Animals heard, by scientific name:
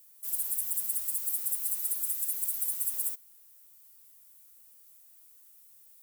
Tettigonia viridissima